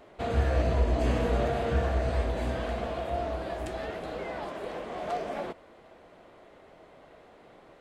Cheers, lots of "ohhhs!" when a goal is missed, some intermission music and general crowd sounds